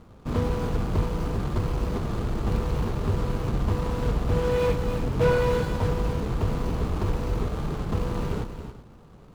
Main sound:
slide rail